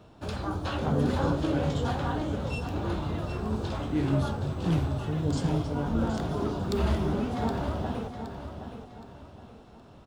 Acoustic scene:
crowded indoor